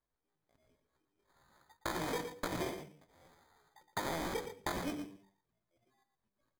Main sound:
cough